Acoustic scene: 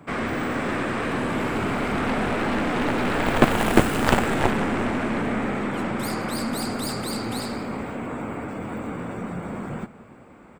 street